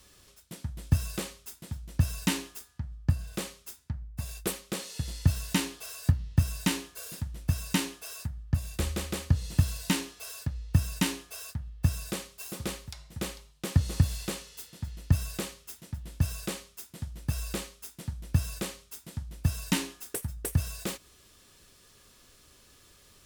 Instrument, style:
drum kit, jazz